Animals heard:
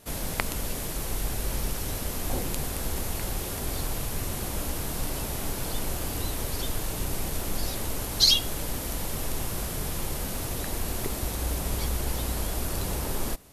Hawaii Amakihi